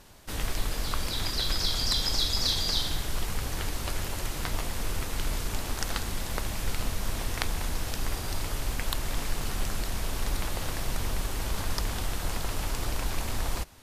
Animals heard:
Black-throated Green Warbler, Ovenbird